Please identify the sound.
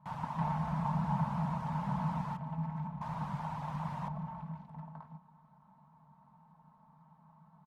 Rumbling Rocky sound
rock slide quake sound.
so i made this when making a video as an activity with some friend (nothing big probably not even going to be published publicly) and i decided i would put it up here after using some of the sound from this site.
i used a program called Audacity to edit multiple recordings together to achieve the right effect (in this cause a wall crumbling to the ground) i used a thunder recording as well as rocks hitting the ground some explosion sound and a gravely sound.
i didnt record any of the samples i use myself, here are the samples i used.
i dont believe i broke any copy right, said "You are free To sample, mash-up, or otherwise creatively transform this work"
crush, earth-quake, rock-slide, rocky, rolling, rumble, rumbling, shatter, thunder